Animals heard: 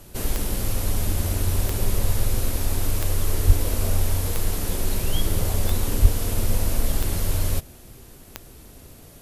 House Finch